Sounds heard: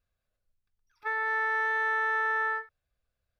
wind instrument and woodwind instrument, musical instrument, music